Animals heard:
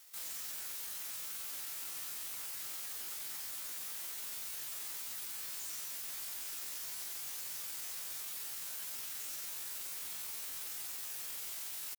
Ovenbird, Yellow-bellied Flycatcher